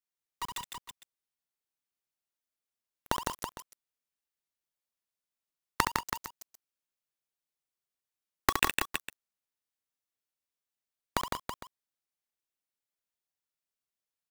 Drops of water falling at a relatively slow rate into a 2-cup glass measuring container with some water accumulated in it. Some background noise remains but has been reduced to a low level -- just add your own filtering and ambience or reverb. Seamless loop.